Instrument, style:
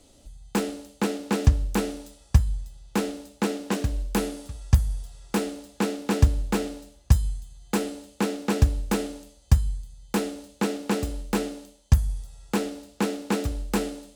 drum kit, rock